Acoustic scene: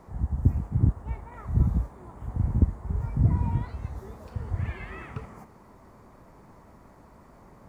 park